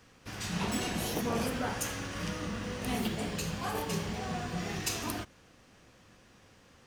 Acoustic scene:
restaurant